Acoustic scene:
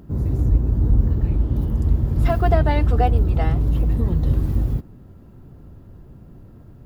car